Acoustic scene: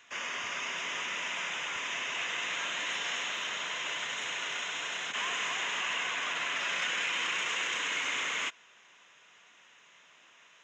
street